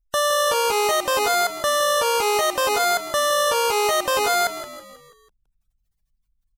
made with LMMS. plugin used: FreeBoy.